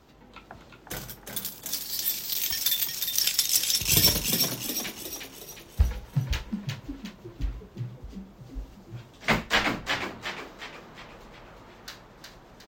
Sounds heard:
footsteps, keyboard typing, keychain, window open close